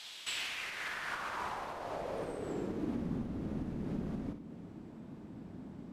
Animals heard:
Golden-crowned Kinglet